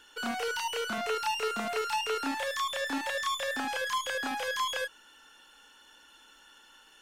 180bpm broken electronic loop (randomized arpegiator)
hardtechno, electonic, 180-bpm, broken, loop